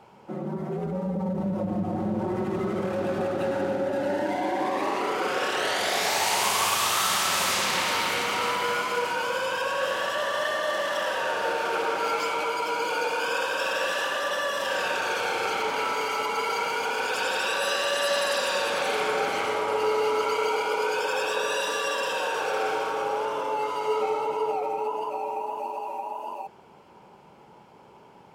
This was made with plate 140 reverbs, neve 1073 EQs, parallel processing a recording of a Triton being played into a Roland Space Echo.
uad, atmos, echo, scape, ambient, space